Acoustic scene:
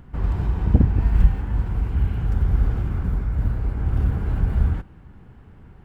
car